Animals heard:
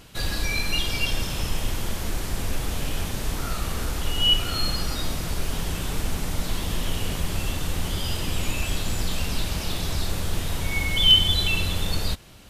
American Crow, Hermit Thrush, Ovenbird, Red-eyed Vireo, Scarlet Tanager, Winter Wren